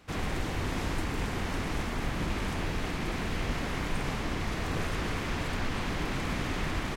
seat near the sea
Picture this: a sunny, but cold and windy day near Hjerting / Denmark in April...then there was this bench among the "Hyben" (Rosa rugosa)near the beach and to have a rest there after a long walk was just wonderfull, as it was sheltered from the wind. Sony PCM-M10 recorder with Rycote windshield.
seagull, Hyben, Denmark, Sea, Wind